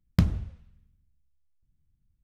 MTLP KICK 002
Several real kick hits layered and processed. Includes ambient samples captured in a 2400sqft studio. Example 2 of 3